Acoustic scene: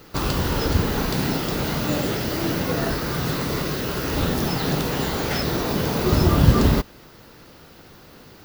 park